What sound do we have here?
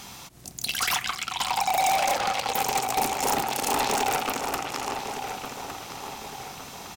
Can Beer Pour Liquid on glass mug setting empty can on table after edlarez
Pouring canned beer Liquid on to glass mug, setting empty can of beer to the side at wood counter table after pour. edlarez vsnr
Beer, Caned, fill, foley, glass, liquid, pour, pouring